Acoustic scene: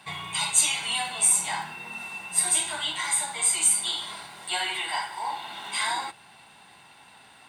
subway